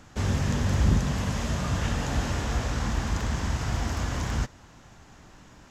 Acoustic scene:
street